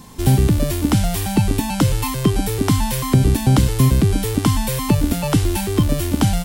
Funny little colored teddy bears dancing over the rainbow at the dance floor of electronic madness.
fun, electronic, loop, music, electro, funny, synth